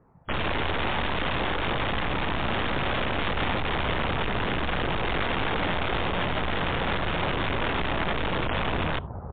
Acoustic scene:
street